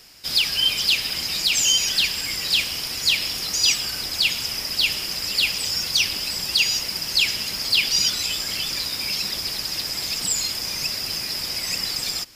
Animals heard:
Black-backed Puffback, Gray-backed Camaroptera